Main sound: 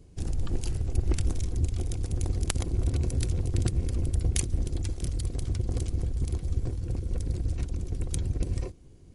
fire